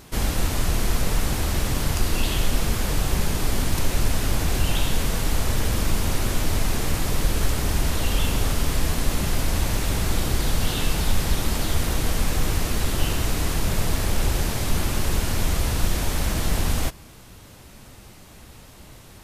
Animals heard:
Ovenbird, Red-eyed Vireo